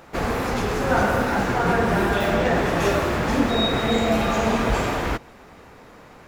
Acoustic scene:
subway station